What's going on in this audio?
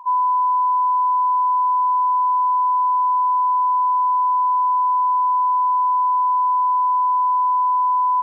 1kHz (1 minute)
One killer hurts. For a minute (or 60 seconds). For if someone is swearing A LOT or for a TV test pattern.
SMPTE colour bars- typical test pattern/testcard.
Well at least I finally got round HTML...
1kHz, beep, bleep, censor, censorship, explicit, foulmouthery, sine, swearing, testcard, test-pattern, tone, tv